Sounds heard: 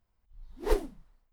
whoosh and swoosh and swish